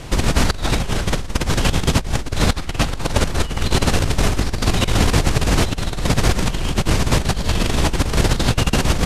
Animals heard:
Red-eyed Vireo